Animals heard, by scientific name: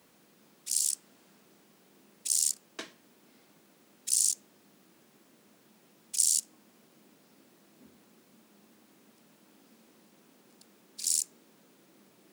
Chorthippus brunneus